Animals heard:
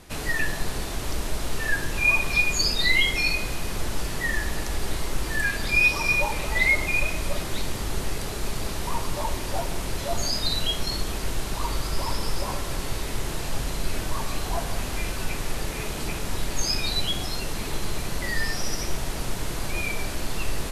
Orange-billed Nightingale-Thrush, Tropical Kingbird, Yellow-backed Oriole